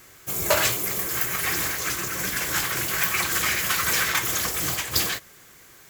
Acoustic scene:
kitchen